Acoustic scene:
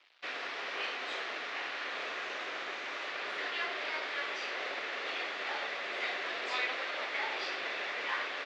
subway